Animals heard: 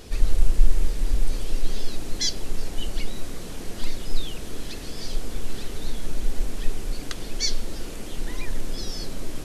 Hawaii Amakihi, House Finch